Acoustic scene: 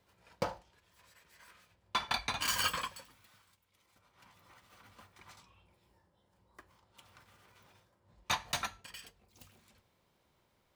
kitchen